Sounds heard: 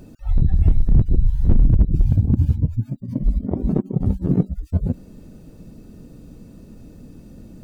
wind